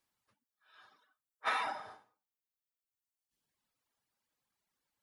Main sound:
sigh